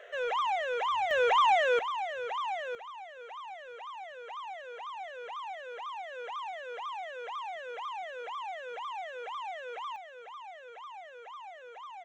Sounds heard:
alarm